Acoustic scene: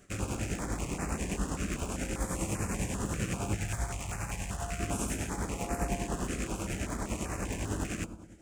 subway station